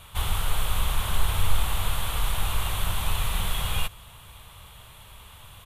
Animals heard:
American Robin, Wood Thrush